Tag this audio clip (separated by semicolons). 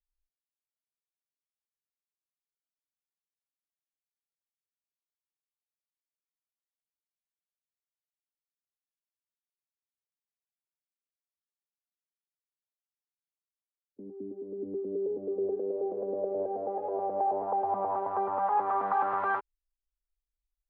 Acidline; Arp; Spire; Stem